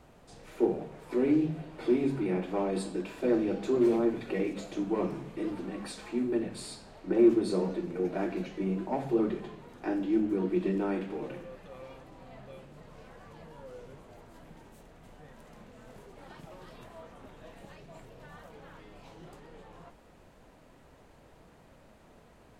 Gatwick Airport waiting area crowd noise and announcement
Waiting area at Gatwick Airport and announcement.